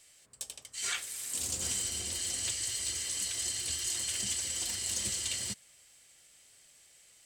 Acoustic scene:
kitchen